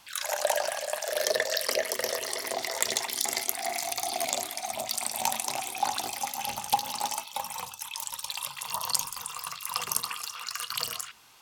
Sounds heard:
liquid